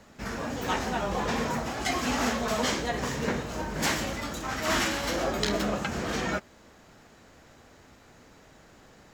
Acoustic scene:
restaurant